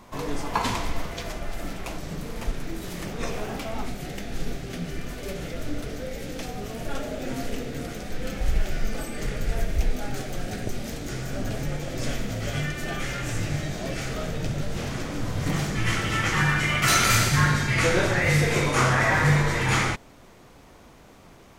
bike walking entering bar
Walking down a small street at night and entering a bar